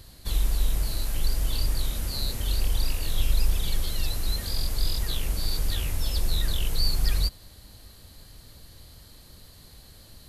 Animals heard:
Erckel's Francolin, Eurasian Skylark